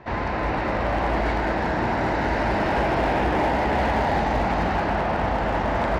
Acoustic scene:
street